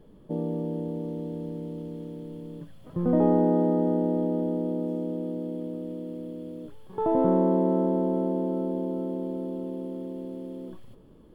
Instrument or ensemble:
electric guitar